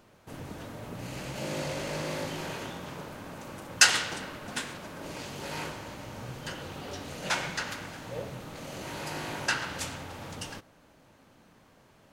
streetlife workers 1
Workers in the facade of a building (Barcelona).
Recorded with MD MZ-R30 & ECM-929LT microphone.